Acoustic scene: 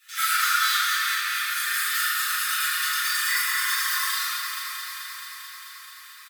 restroom